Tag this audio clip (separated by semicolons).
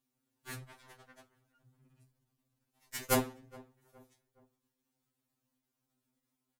wooden; door; close; opening; doors; wood; closing; open